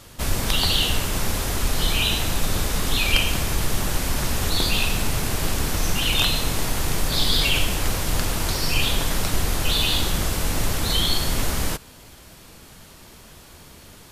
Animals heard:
Red-eyed Vireo